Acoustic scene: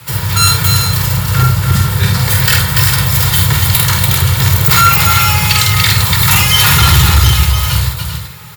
bus